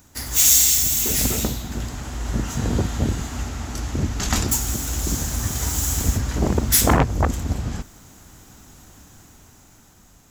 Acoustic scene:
street